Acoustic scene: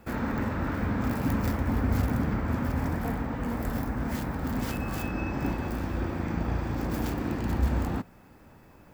residential area